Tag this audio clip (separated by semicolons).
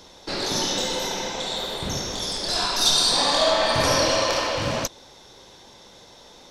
zapatillas; friccion